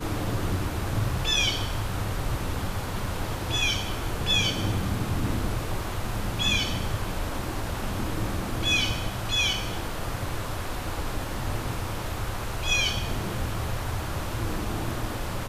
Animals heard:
Blue Jay